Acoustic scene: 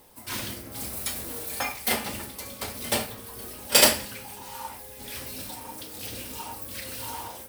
kitchen